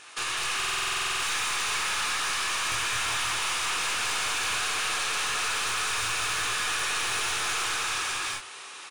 COLIN Nina 2014 2015 raining
I recorded this sound of 00:08 seconds with my camera. I took the sound of the rain from outside. I separated the sound from the video. After that, I copied the sound two times, then I put one on the right channel and the other on the left channel. And I mixed it together.
I used different effects to make the sound intense:
Noise reduction
Tempo: -10
Adjustable fade : linear out
Reflection
Normalize
//Typologie de Schaeffer:
X- Continu complexe & V’ Impulsion variée
//Morphologie de Schaeffer:
Masse: son cannelé
Timbre harmonique: éclatant
Grain: de frottement - rugueux
Allure: absence de vibrato
Dynamique: attaque abrupte
Profil mélodique:variation serpentine
Variation serpentine
Calibre: presence de filtrage